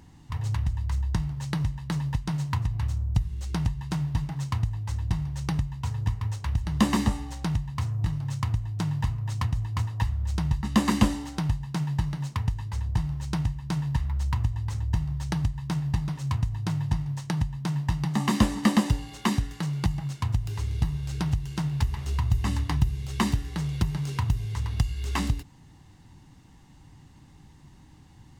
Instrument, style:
drum kit, latin